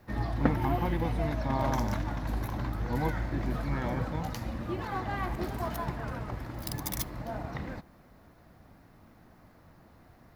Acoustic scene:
park